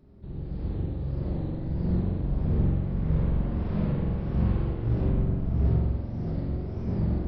engine trouble1
Aliens need a tow truck
engine, motor, weird, noise, spaceship, laser, aliens